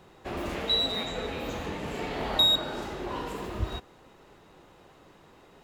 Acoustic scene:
subway station